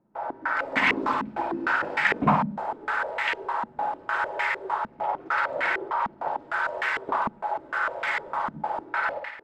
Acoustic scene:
restroom